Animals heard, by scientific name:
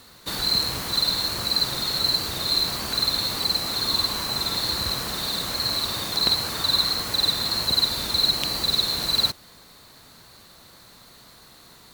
Gryllus campestris